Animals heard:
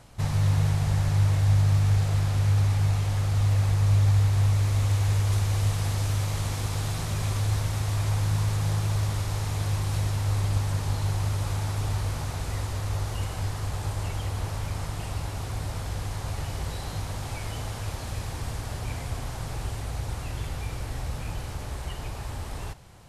Gray Catbird